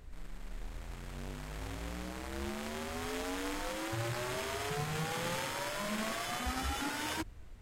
I was playing a bit in LMMS and I came up with a few risers